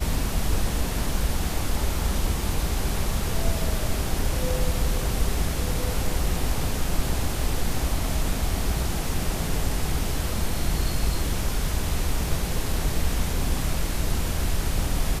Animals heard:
Black-throated Green Warbler